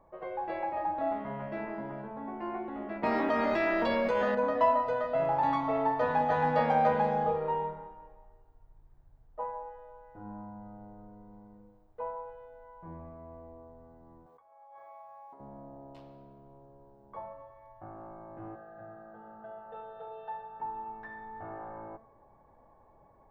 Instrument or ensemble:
solo piano